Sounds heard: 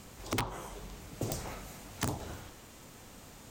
footsteps